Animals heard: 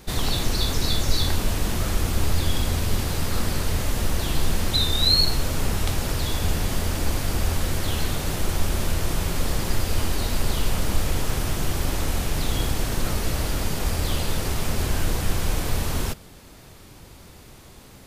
Blue-headed Vireo, Dark-eyed Junco, Eastern Wood pewee, Ovenbird